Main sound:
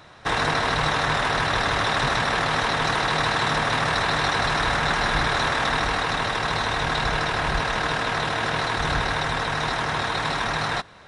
truck